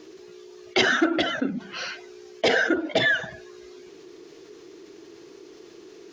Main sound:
cough